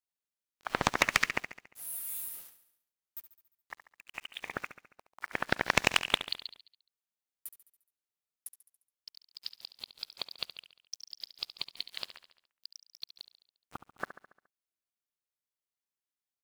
Bats in Highgate Wood
Bats, Field-recording, Nature